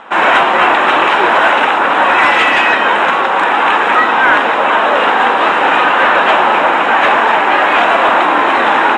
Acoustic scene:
park